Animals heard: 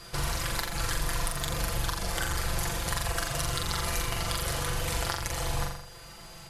Wood Thrush